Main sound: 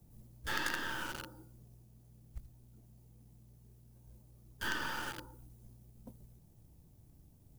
sigh